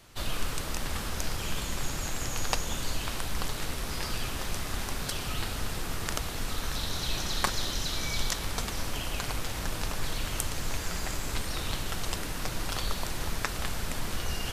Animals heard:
Blackburnian Warbler, Hermit Thrush, Northern Parula, Ovenbird, Red-eyed Vireo